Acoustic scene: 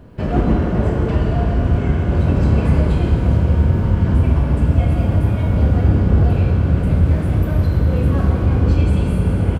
subway